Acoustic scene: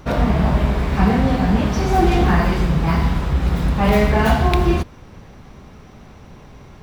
restaurant